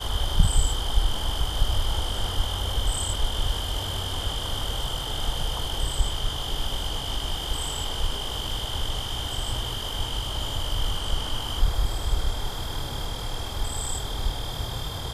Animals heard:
Cedar Waxwing